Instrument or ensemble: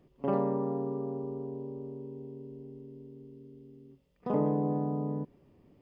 electric guitar